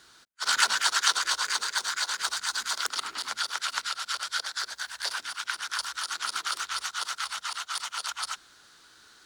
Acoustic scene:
restroom